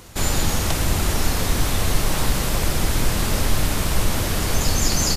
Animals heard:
Blackburnian Warbler, Golden-crowned Kinglet